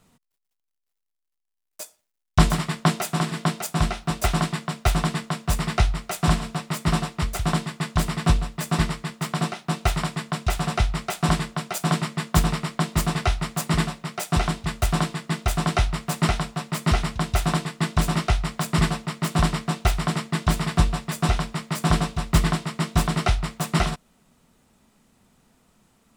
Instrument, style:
drum kit, latin